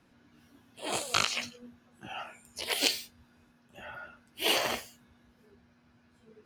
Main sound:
sniff